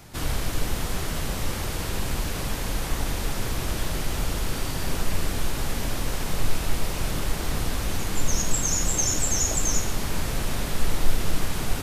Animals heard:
Black-and-white Warbler, Black-throated Green Warbler